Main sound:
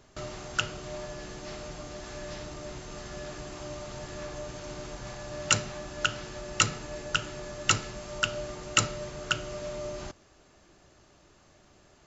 valve